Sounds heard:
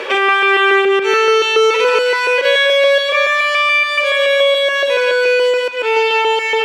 bowed string instrument, musical instrument, music